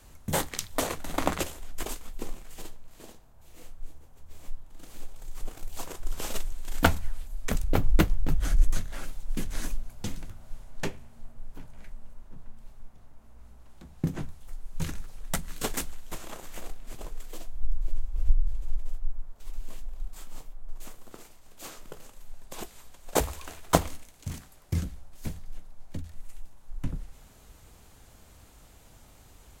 Floor walking
floor, footsteps, Walking